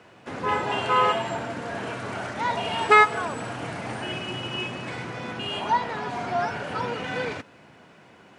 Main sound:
horn honk